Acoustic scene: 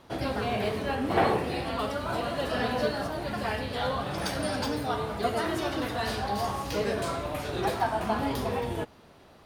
restaurant